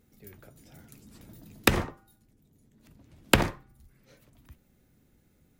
Table Slam
Adam slamming his fist on a wooden table.
table, pound, knocking, fist